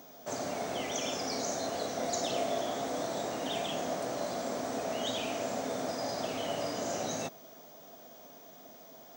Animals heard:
Gray Catbird, Red-eyed Vireo